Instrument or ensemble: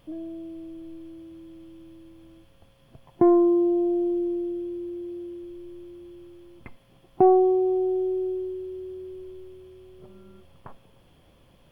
electric guitar